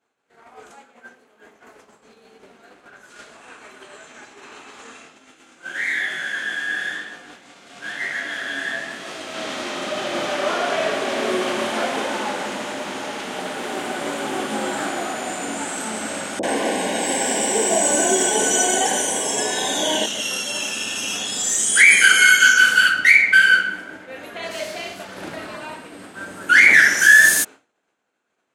Un recorrido en la linea 9 del metro de CDMX, Mexico.
Abril 2022.
Grabado con FEL's 2x EM272 omni mics.
cdmx, field-recording, mexico